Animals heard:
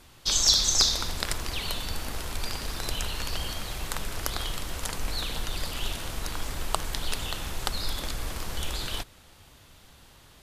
Eastern Wood pewee, Ovenbird, Red-eyed Vireo